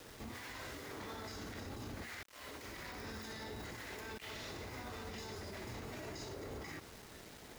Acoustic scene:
cafe